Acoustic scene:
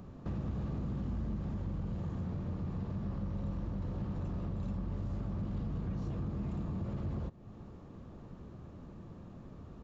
bus